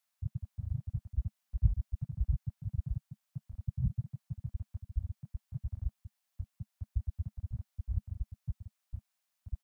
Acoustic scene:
park